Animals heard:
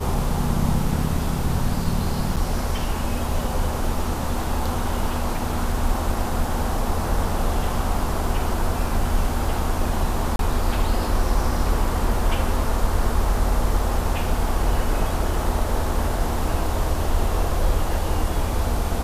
Common Grackle, Hermit Thrush, Northern Parula